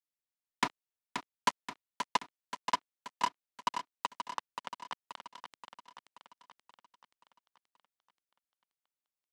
Out on the patio recording with a laptop and USB microphone. A racquetball bouncing naturally after being dropped.
ball, outdoor, atmosphere, patio